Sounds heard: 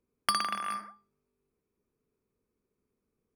glass